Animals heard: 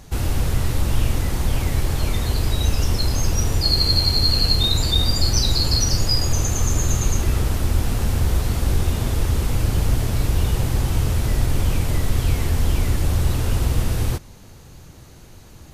Northern Cardinal, Winter Wren